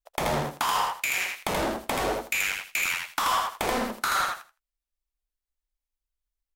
Kick 65 - 128. These 64 kicks are created with the help of the granulizer in FL Studio, automation of several parameters and randomized filter cutoff. The result was processed with the FL Blood distortion. Note that these kicks only comes from ONE sample. The automation does the rest. I uploaded them in bundles to minimize the stress for me to write down a good description.
bassdrum, crazy, distortion, filter, hardcore, hardstyle, mad, raw, resonance, timestretch